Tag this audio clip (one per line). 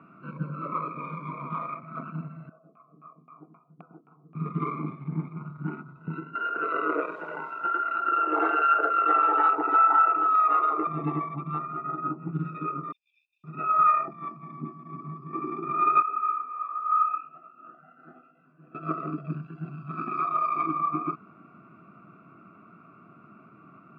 sci-fi
sound-effect
generative
electronic
alien
experimental
processed